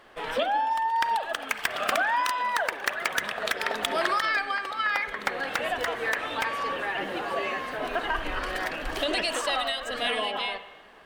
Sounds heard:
cheering, human group actions